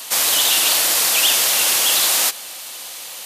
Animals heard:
Red-eyed Vireo